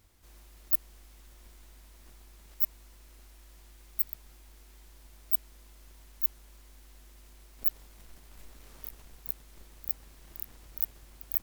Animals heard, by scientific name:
Phaneroptera nana